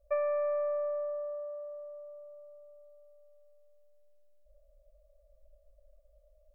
Celtic Harp D5
I used the `Pluck`-Function of Audacity,to create this sound.
Celtic-Harp, Ethnic, Harp, Koto, Plucked, Strings